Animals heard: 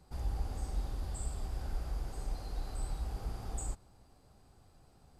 unidentified bird